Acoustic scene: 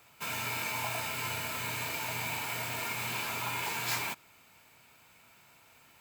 restroom